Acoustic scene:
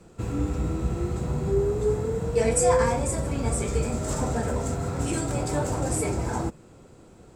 subway